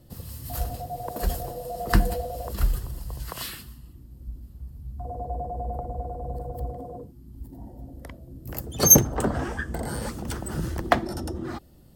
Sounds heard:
door open close, footsteps, phone ringing